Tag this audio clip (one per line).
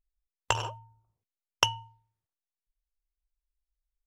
empty
glass
hollow